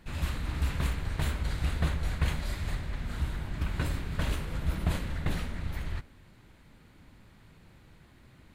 A Passengertrain passing Yelahanka Train Junktion, in Bangalore, India. I sitting like 2 meters away from the rails.